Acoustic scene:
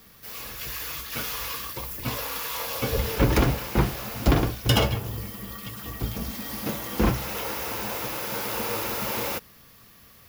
kitchen